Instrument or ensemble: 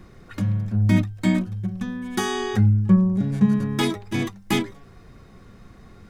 acoustic guitar